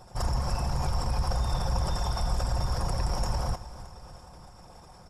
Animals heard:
American Crow, Blue Jay